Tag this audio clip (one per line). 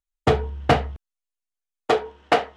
audacity
ceramic
drum
percussion